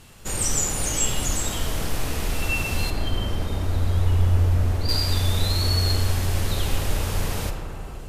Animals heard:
Blackburnian Warbler, Blue-headed Vireo, Eastern Wood pewee, Hermit Thrush